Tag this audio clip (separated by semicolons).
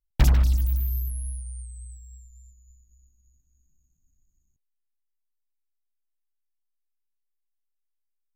bounce; bouncy; jettison; rebound; springy; squelch; trampoline; wobble; wobbly